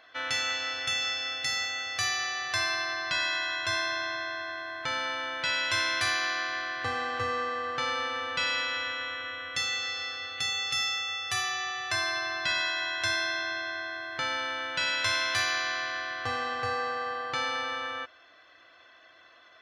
Hark, The Herald Angels Sing (Maas-Rowe Digital Carillon Player) Read below
This is a late upload, so by the time it gets moderated, it might be passed Christmas. But anyways, here it is. This is the last Maas-Rowe DCP (Digital Carillon Player) song that I promised I would upload in December. This is "Hark, The Herald Angels Sing", and it's another great song from the DCP. Oh, and this is also the last song from the Maas-Rowe songs that I currently have. This song is also dedicated to all my followers who followed me these passed many years. I've been a user here for a little over 9 years now, so I'm grateful that so many people like my sounds and want to use them. Let's make 2021 another great year full of more amazing sounds, and I will be sure to contribute a TON next year. I will be posting again in January., so have an amazing and safe Christmas and New Years. Talk to you all soon. Bye for now, guys.